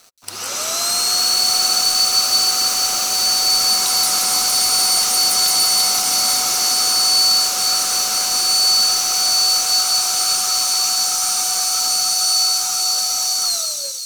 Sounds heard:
keychain, vacuum cleaner